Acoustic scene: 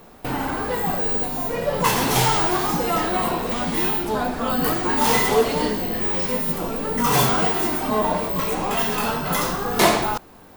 cafe